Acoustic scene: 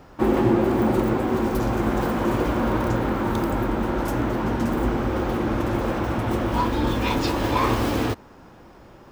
elevator